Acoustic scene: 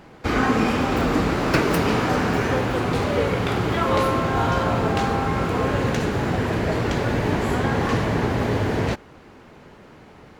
subway station